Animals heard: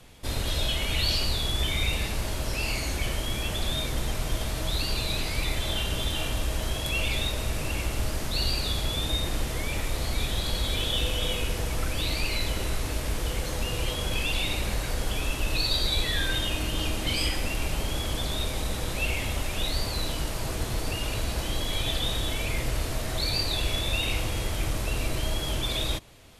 Eastern Wood-Pewee, Great Crested Flycatcher, Veery